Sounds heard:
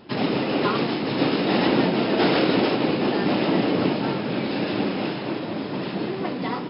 subway and metro and underground, rail transport, vehicle